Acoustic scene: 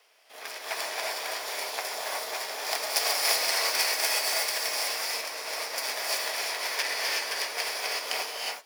restroom